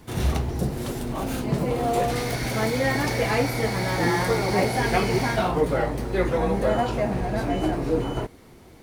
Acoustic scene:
cafe